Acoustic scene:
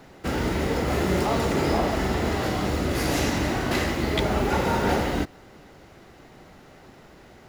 crowded indoor